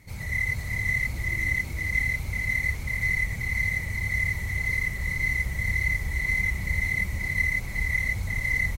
City-night-crickets
Recorded in the fields of Georgia, on an iPad using an Audio Technica boom mic.